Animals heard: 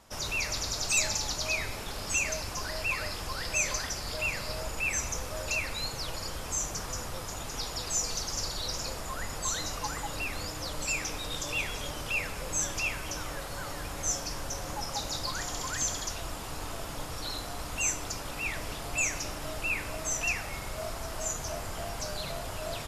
Variable Sunbird